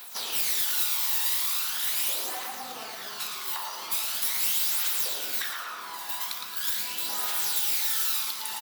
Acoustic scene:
restaurant